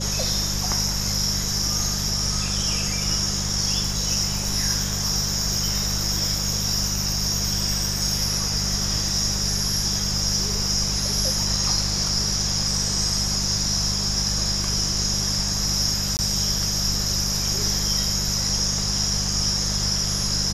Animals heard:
Amazonian Motmot, Buff-throated Saltator, Russet-backed Oropendola, Undulated Tinamou, unidentified bird